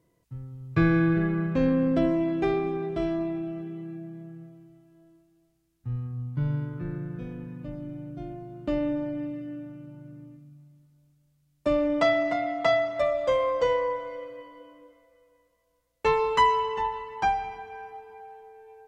Me testing the plugins on the input channel signal. I am doodling on my Alesis through a UB802 mixer and a reverb VST. I wanted to see how dynamics affected output signal.